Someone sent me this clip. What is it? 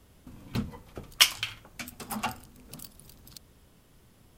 did a shotgun shell just hit the floor
It sounds like a shell hit the floor of my room.
ammo, clink, echo, gun, metal, rack, resonance, shell, shotgun